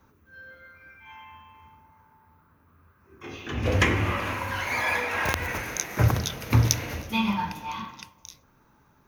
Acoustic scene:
elevator